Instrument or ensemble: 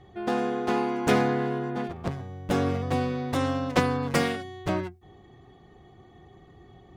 acoustic guitar